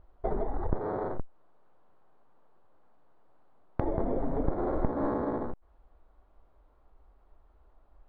Pacifier 0bject count4
Amore! A more strange strangling HIT LOOP!